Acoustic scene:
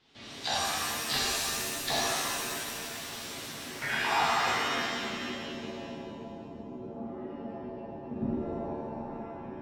kitchen